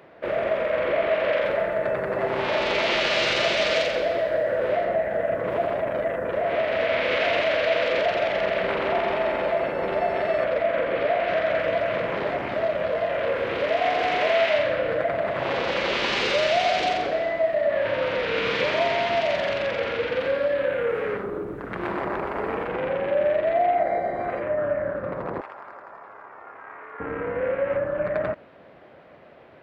A Dark lil loop i made for my friends, so They don't have to feel alone at night ;p
ambient, Dark, loop, creepy